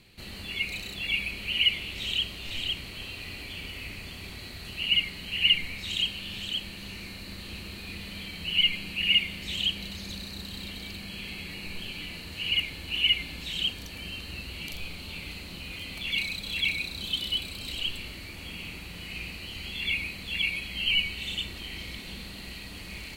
A recording made around 5 AM in early April....the peaceful but yet exhilirating ambience of Spring birds and crickets. There is an ocassional cricket who sounds like he literally must have been sitting point-blank in front of my microphone - a great surprise, you can literally hear his wings stridulating. Recorded using the Handy Zoom H4N and the built-in stereo mics.
ambience, birds, crickets, early-morning, field-recording, forest, katydid, nature, nature-scape, peaceful, pleasant, serene, sound-scape, spring, woods